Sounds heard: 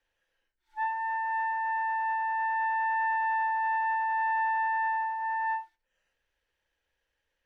wind instrument and woodwind instrument, musical instrument, music